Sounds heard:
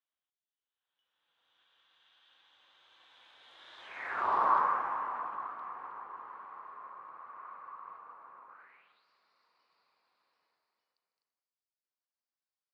motor vehicle (road), vehicle